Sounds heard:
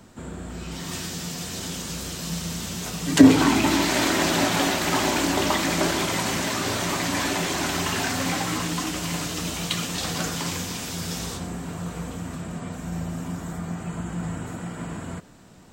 running water, toilet flushing